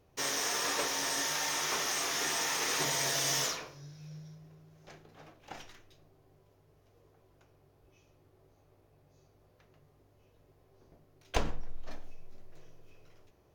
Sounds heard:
vacuum cleaner, window open close